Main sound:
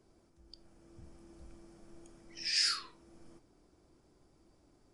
waves